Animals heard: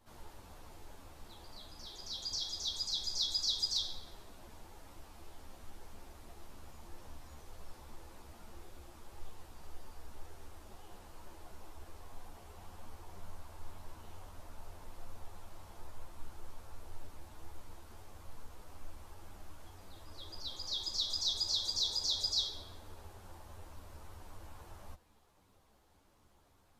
Brown Creeper, Ovenbird